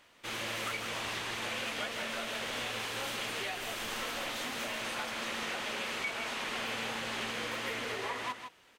An F train arrives at an underground platform, doors open passenger walks on doors close with recorder inside the train car.
announcement, close, ding, doors, open, subway, ftrain